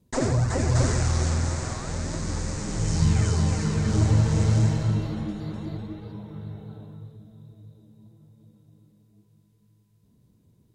EFX sound created by Grokmusic on his Studios with Yamaha MX49
alien-sound-effects, Futuristic, Search, Sound-Effects